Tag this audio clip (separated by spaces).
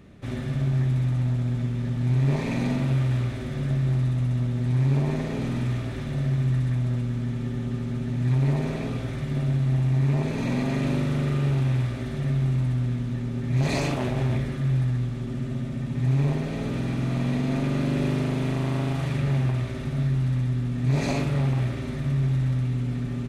automobile car engine ignition sports v-6 vehicle